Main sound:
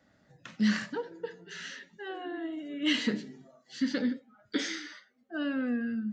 laughter